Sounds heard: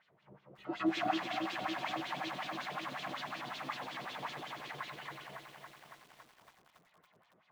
toilet flushing